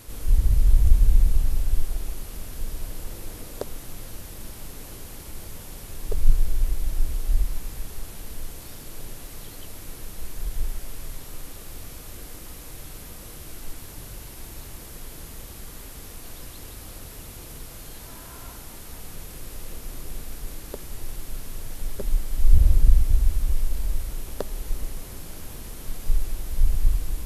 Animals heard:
Eurasian Skylark, Hawaii Amakihi